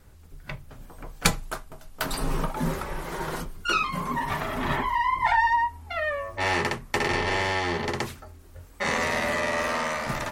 Opening an old creaky door in the attic of an old house somewhere in the countryside.
creaky, door, old, scary